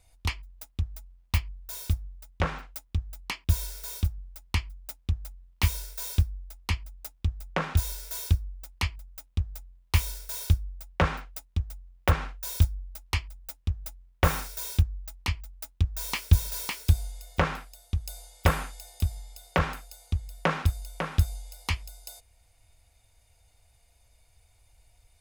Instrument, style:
drum kit, rock